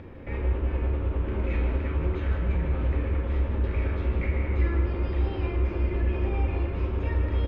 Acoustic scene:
bus